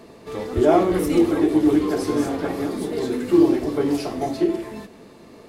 session 3 LBFR Amélie & Bryan [3]
Here are the recordings after a hunting sounds made in all the school. Trying to find the source of the sound, the place where it was recorded...
labinquenais, rennes